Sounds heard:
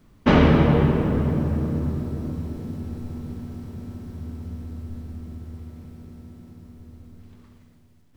slam, door, domestic sounds and home sounds